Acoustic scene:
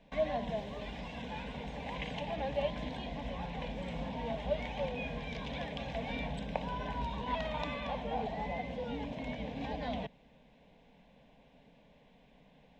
park